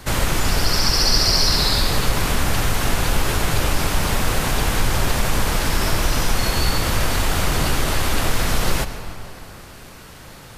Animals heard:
Black-throated Green Warbler, Pine Warbler